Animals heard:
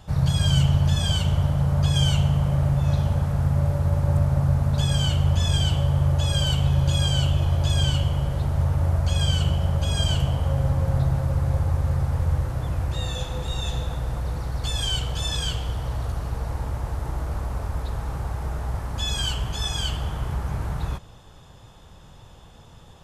Blue Jay